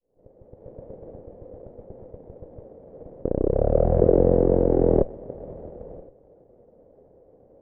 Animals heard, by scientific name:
Saga hellenica